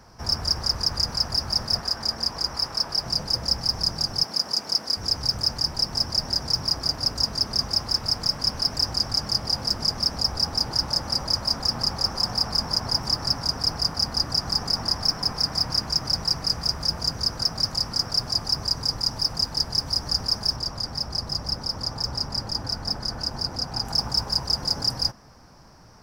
crickets car sounds
2x Rode-m5 in XY to Scarlett 2i2
Crickets and distant cars passing in urban ambience.
ambience, bugs, cars, chirp, chirping, cricket, crickets, field-recording, insects, nature, night, urban, XY-coincident